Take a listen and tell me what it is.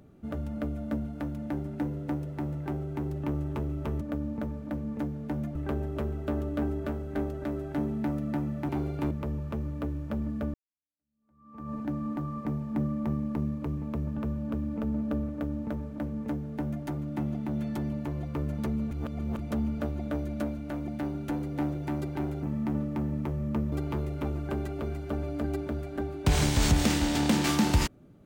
Chiptune Heist Music
Music for a game jam game. First part is stealthy and the second one for being chased
8bit, chip-tune, drums, guitar, heist, intense, lofi, music, stealth, video-game